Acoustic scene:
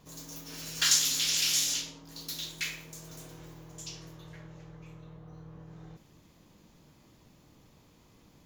restroom